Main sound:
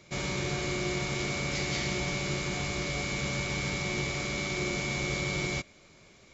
pump